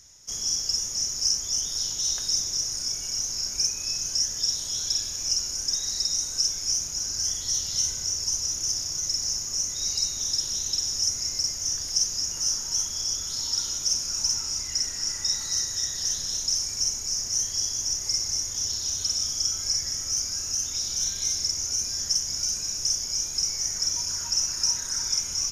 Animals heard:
Amazonian Barred-Woodcreeper, Dusky-capped Flycatcher, Dusky-capped Greenlet, Fasciated Antshrike, Gray Antwren, Hauxwell's Thrush, Piratic Flycatcher, Thrush-like Wren, Undulated Tinamou